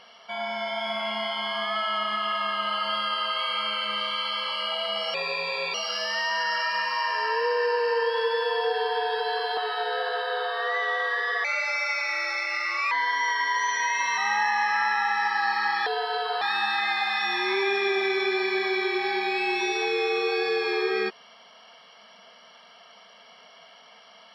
ghostly voices
The sound of ghostly wailing voices. Part of my Strange and Sci-fi 2 pack which aims to provide sounds for use as backgrounds to music, film, animation, or even games.
wailing, ghost, synth, dark, sci-fi, electro, atmosphere, music, voice, ambience, processed, ghostly, electronic